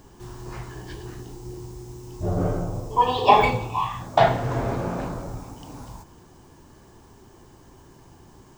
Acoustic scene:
elevator